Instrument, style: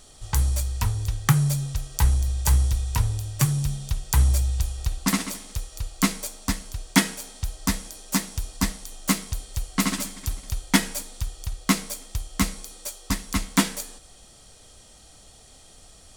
drum kit, latin